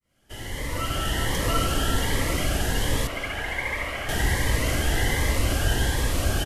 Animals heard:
Canada Goose